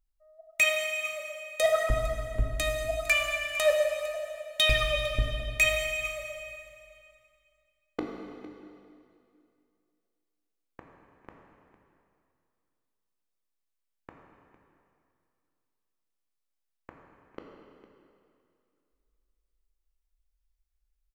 I particularly like the rhythm of the click, distorted without realizing the effect it would have. Serendipitous.
Have at it.